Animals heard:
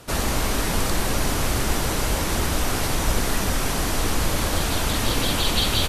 Cinnamon Bracken-Warbler